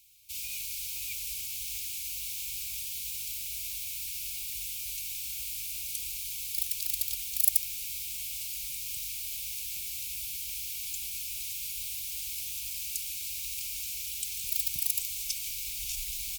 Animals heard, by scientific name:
Barbitistes yersini